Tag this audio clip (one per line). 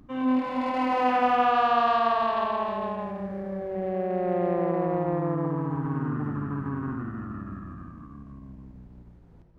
voice
stretch